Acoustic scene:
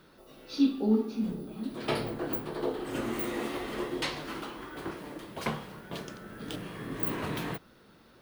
elevator